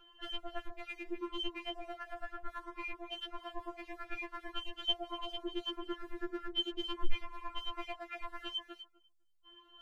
heavenly computer
Echoey bleeps and bloops - sounds like an old computer. "Heavenly" as the delay effect I put on it makes it sound sort of "dreamy" in a way.
bleep, computer, faked, old-technology